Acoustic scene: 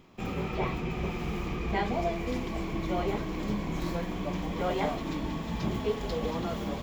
subway